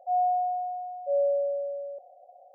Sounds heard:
doorbell, door, domestic sounds and home sounds, alarm